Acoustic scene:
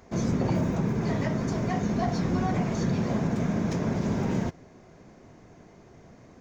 subway